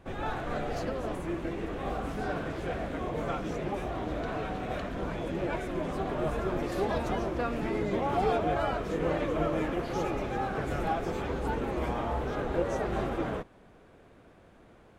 Crowd on Moscow anti-corruption protest 12 june 2017
Anti-corruption protest meeting (2017.06.12) in Moscow.
People are talking and shouting "Russia without Putin!", "Shame!" etc.
Recorded with:ZOOM H6 (XY-mic)